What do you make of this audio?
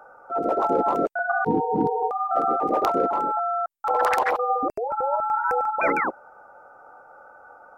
Alien TV Transmission
Effect, Dubstep, Spooky, Sound, Background, Noise, Dub, Synth, Audio, Alien, Ambient, Electronic